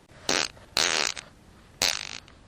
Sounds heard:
fart